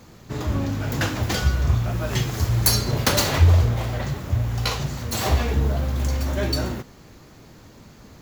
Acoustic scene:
cafe